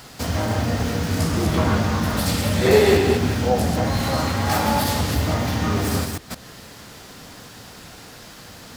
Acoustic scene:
cafe